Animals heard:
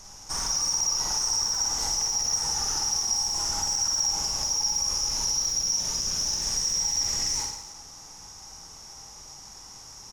Black-faced Antthrush, Green Ibis, Piratic Flycatcher, Thrush-like Wren